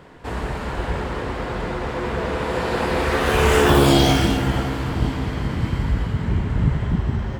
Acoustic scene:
street